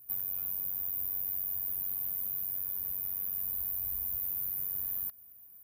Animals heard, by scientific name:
Ruspolia nitidula